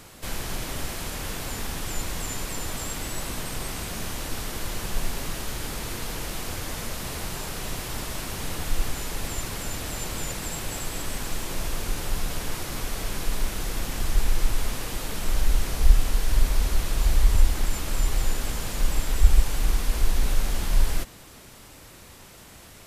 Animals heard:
Golden-crowned Kinglet